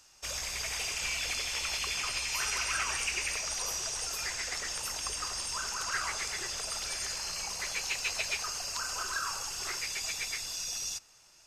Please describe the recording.
I figured I'd pop it up here for all to enjoy.